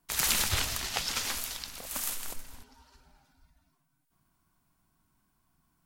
Someone climbing out of tree.
AudioDramaHub, leaf